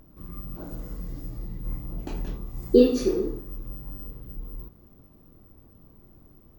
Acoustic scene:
elevator